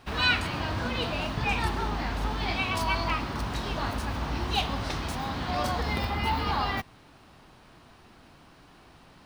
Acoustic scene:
park